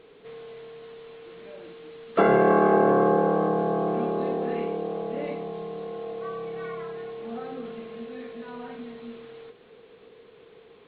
piano vell montseny6 P8170247 29-10-2010
more low notes than old piano 5. Faint voices outside...
montseny6, old, piano